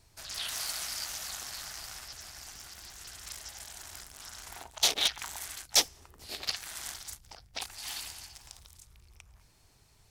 Blood Gush / Spray
Blood quickly escaping an open artery. (Actually just me squeezing the hell out of a grapefruit). Begins with a steady spray, then ends in several loud spurts. More Blood/Gore FX coming soon-ish.
Recorded in a studio with a Sennheiser 416, very close proximity. < 1' away. Through an mbox directly into ProTools, edited to remove head/tail ambience. You might hear me breathing in there, very low.
Horror, Blood, Squirt, Spray, Foley, Spurt, Sound-Design, Gush, Gore